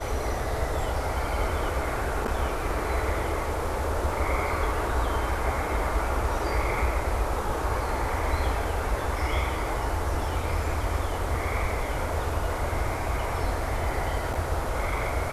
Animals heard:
Song Sparrow